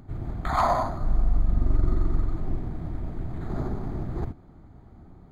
Composition made using SoundEdit 16 on Mac. This is a human voice saying an unknown word slowed down and looped.